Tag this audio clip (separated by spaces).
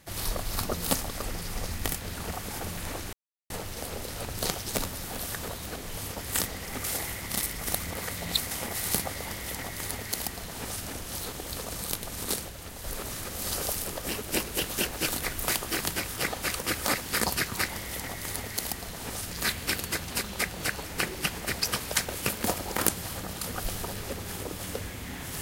australia australian-fauna field-recording wombat